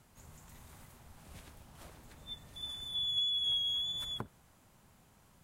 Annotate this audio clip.
furtka2,2020hawick
I recorded this while searching for farm sounds. On the recording you can hear footsteps in the grass, then the opening of the latch in the gate to the field and then further steps. This short recording was made during a sound search in the Scotish Border area of Scotland. I recorded on the Zoom H5 handy recorder, I used Superlux headphones. Sound recording on SanDisk ultra 32Gb card. Enjoy and have a great time for everyone. Best regards :)